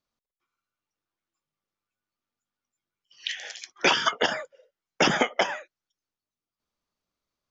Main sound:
cough